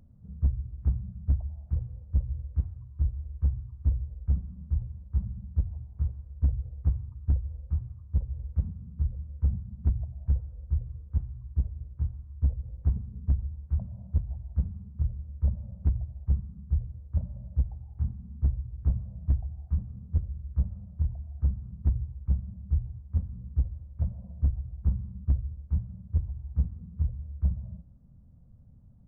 A heartbeat sound I made, complete with some gurgling, blood-rushing sounds. Just uploaded a version without the gurgling, in case you prefer the way that sounds.
To make this, I took a kick-drum sample and a snare-drum sample, and made a loop of kick-snare, kick-snare, kick-snare, over and over. After that, I EQ'd out the more drum-like parts of each sample, added reverb to dull it, a chorus plugin and some compression to remove some of the drums' attack...basically processed the hell out of them.
To get the blood gurgling sound, I filled a water-bottle almost all the way full and turned it sideways, so I had a massive air-bubble floating around. I then tilted the bottle back and forth in front of my Blue Yeti USB condenser mic, so you could hear the air-bubble swishing. I had to be pretty gentle, because if you rock the horizontal bottle too much, the bubble moves too fast and makes a fake-sounding "gloomp."